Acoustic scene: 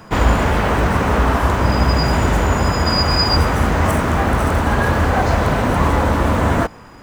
street